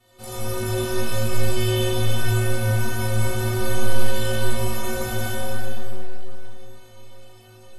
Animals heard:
Red-eyed Vireo, Wood Thrush